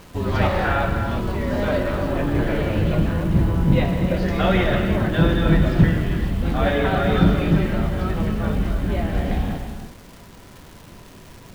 Inside a busy chattery train
Dublin 2018